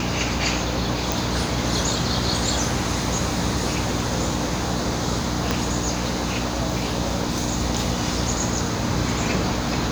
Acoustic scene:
park